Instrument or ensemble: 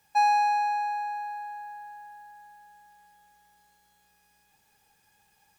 piano